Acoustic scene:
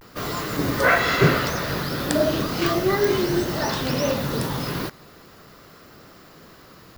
park